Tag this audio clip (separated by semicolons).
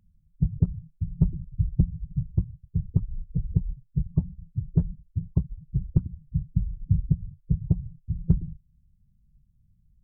heart; heartbeat; heart-beat